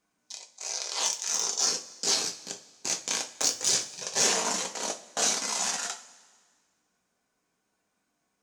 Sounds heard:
tearing